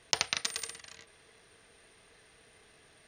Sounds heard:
coin (dropping), domestic sounds and home sounds